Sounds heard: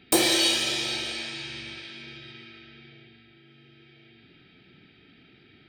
crash cymbal, cymbal, percussion, musical instrument, music